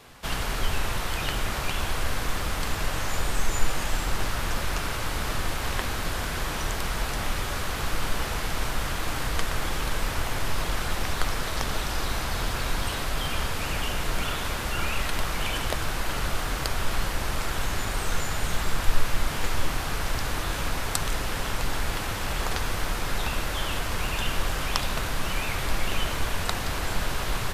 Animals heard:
American Robin, Blackburnian Warbler